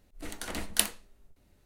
Door Handle 12
Office door. Recorded with Zoom H4n
open, field-recording, door, handle, close